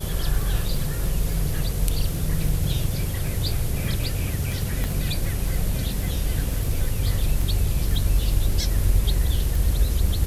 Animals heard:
Erckel's Francolin, Hawaii Amakihi, House Finch